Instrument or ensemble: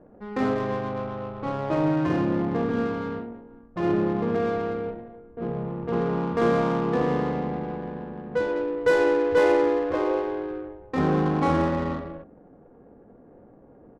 solo piano